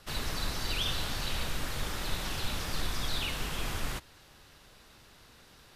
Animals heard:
Ovenbird, Red-eyed Vireo